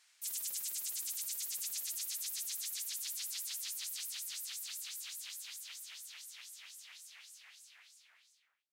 enigmatic noise sweep 2a
I was trying to make some fx you can hear in Enigma’s tracks (for example ‘The Eyes Of Truth’).
Made with Audition.
P. S. Maybe it’d be a better sound if you listen to a downloaded file.